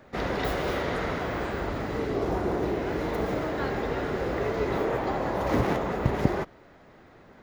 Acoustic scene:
crowded indoor